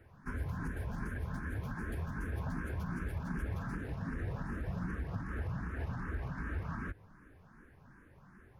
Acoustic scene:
car